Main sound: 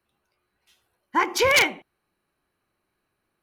sneeze